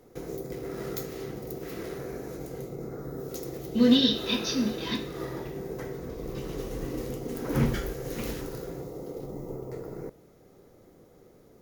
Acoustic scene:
elevator